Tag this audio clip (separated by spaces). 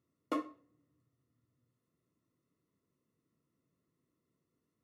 bongo drum kit